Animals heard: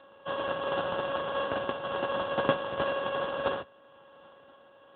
Apapane